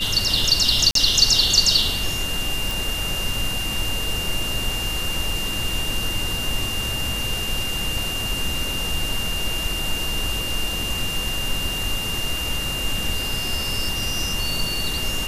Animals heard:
Black-throated Green Warbler, Ovenbird